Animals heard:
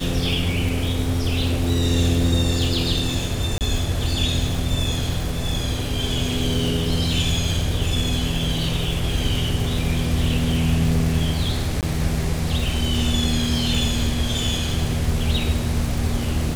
Blue Jay, Red-eyed Vireo, Scarlet Tanager